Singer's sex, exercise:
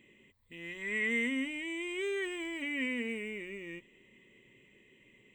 male, scales